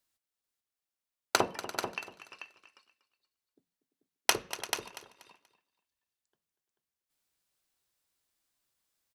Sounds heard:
wood